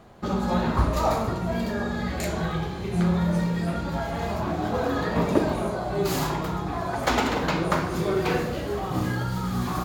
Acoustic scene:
restaurant